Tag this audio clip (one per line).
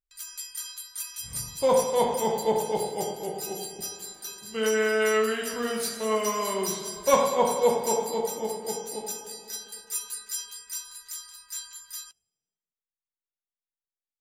Christmas
hohoho